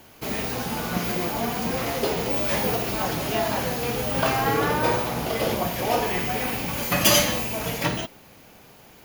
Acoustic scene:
cafe